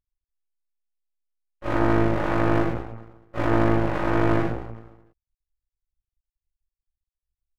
i dont know what i did for this sound but it sounds like a shiphorn and it is made from a bottle sound.....